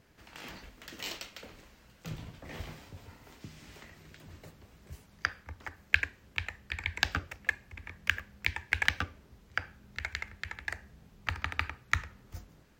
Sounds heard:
footsteps, keyboard typing